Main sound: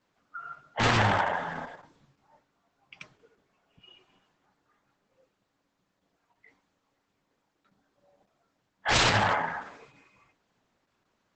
sigh